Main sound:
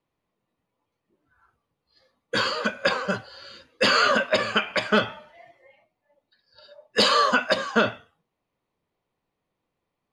cough